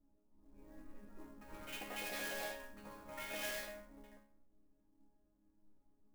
This is a recording of someone dispensing ice from the fountain drink machine at the Coho. I recorded this with a Roland Edirol.